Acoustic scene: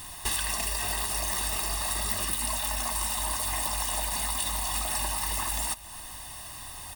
kitchen